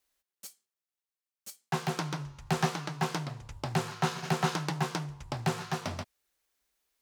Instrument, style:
drum kit, rock